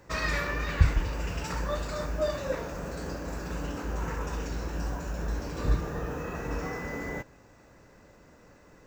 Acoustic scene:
residential area